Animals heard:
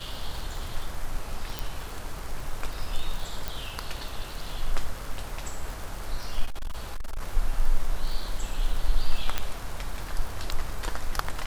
Eastern Phoebe, Red-eyed Vireo, Unknown Mammal